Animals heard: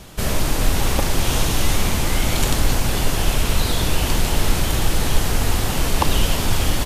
Red-eyed Vireo, Tufted Titmouse